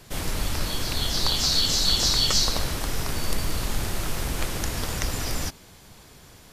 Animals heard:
Black-throated Green Warbler, Blackburnian Warbler, Ovenbird